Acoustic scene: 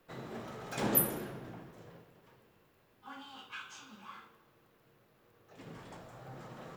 elevator